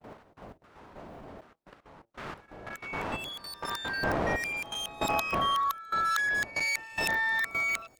small MusicBox Swan Lake (Tchaikovsky)